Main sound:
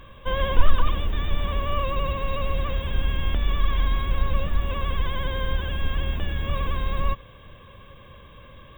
mosquito